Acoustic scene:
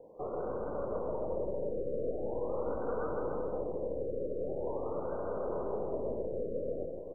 residential area